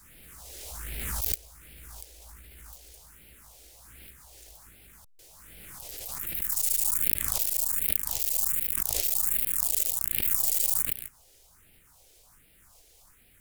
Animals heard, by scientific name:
Stauroderus scalaris